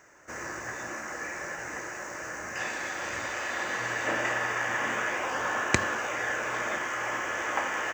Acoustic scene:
subway